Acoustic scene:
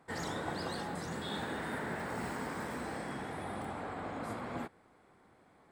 street